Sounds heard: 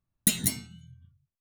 thump and thud